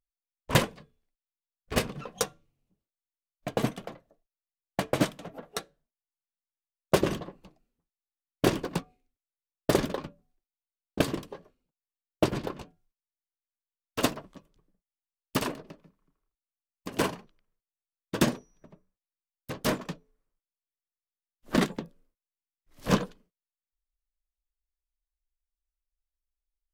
Foley Object Toolbox Metal Drop Mono
Metal Toolbox Drop on different surfaces (various intensities) : Concrete (x5) // Wood (x5) // Gravel (x5) // Grass (x5).
Gear : Rode NTG4+
gravel, hit, metal, object, wood